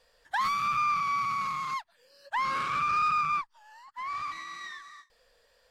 Girl Screaming
Young woman screaming as loud as possible
agony, scary, Woman, yell